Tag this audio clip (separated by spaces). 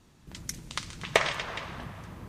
edited thunder